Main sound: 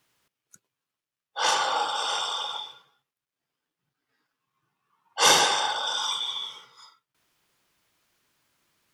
sigh